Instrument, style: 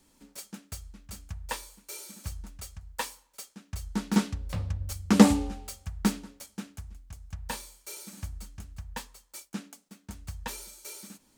drum kit, funk